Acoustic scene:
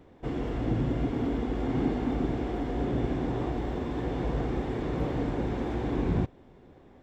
subway